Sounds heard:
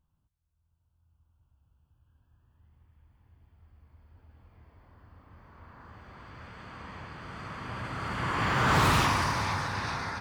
car passing by, car, motor vehicle (road), vehicle